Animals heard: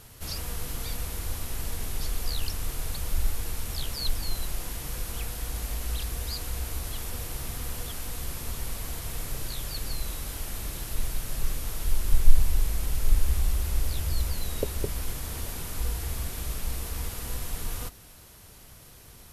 Eurasian Skylark, Hawaii Amakihi, House Finch